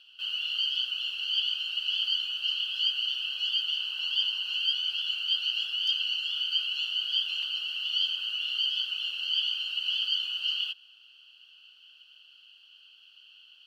Frogs and other sounds of spring at a creek in Pisgah National Forest at Bent Creek NC beside Lake Powhatan at the bridge, This file was recorded with a Fujifilm XT120 camera. I hope you can find a use for it.
For the love of music
Frogs, spring